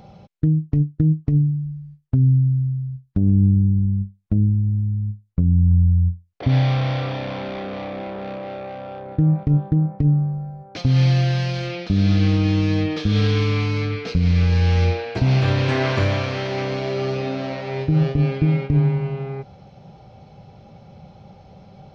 Music I made in GarageBand for something called Victors Crypt. Use it if you wanna. Get a feeling this could work for something spooky and mysterious. Hope you like it!
anxious, atmos, background-sound, bogey, creepy, drama, dramatic, evil, frightful, ghost, Gothic, grisly, haunted, hell, horror, imaginair, macabre, nexpectedly, nightmare, phantom, scary, shady, sinister, spectre, spooky, suspense, terrifying, terror, thrill, weird